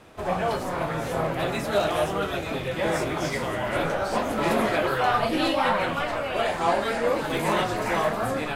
Taken at about 4pm on a Saturday at a popular Mexican restaurant on Palm Canyon Drive in Palm Springs, CA. I used a Tascam DR-07MK2 recorder.